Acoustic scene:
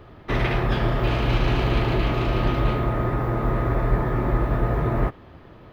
elevator